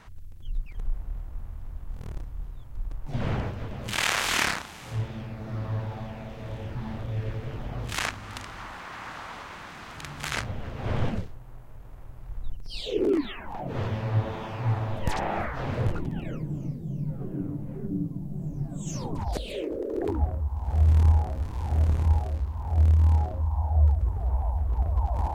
Postprocessed (granularized) sample of me playing Reaktor5Demo.
chirp, experimental, granular